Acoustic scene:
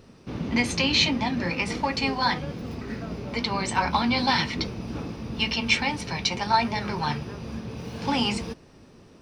subway